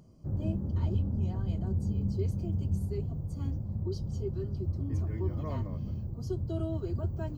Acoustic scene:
car